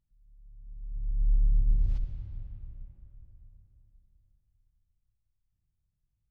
Sub bass riser
Subsonic bass riser suited for thrilling transitions. Made by editing and processing a kick drum.
Riser, buildup, Thriller, Bass, Transition, Subsonic